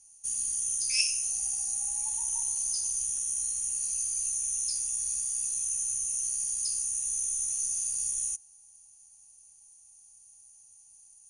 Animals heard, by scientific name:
Dendropsophus minutus, Dendropsophus nanus